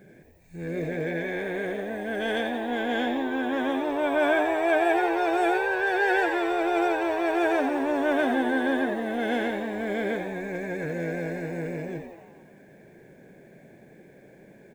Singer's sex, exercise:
male, scales